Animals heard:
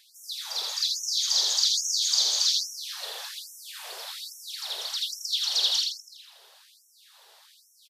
Hermit Thrush, Ovenbird